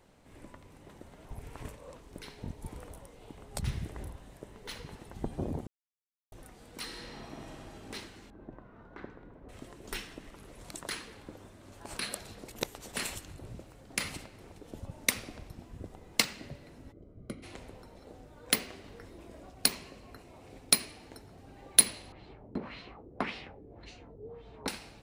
Walking through the streets of central Gothenburg to record urban sounds, I happen across a construction site. I walk past it and onwards to record footsteps on the pavement and eventually some light traffic and trams. Recorded with iAudio X5 internal mic.